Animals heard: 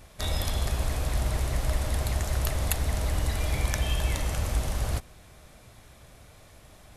Northern Cardinal, Wood Thrush